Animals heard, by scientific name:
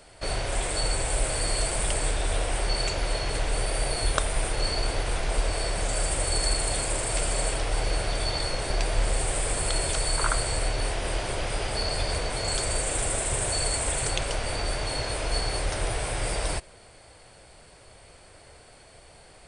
Phyllomedusa distincta